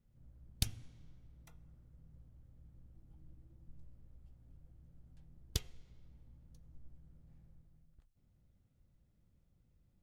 STE-015 Amplifier Stageline On : Of
Power button of a stageline amplifier.
amplifier, button, campus-upf, power, stageline, UPF-CS12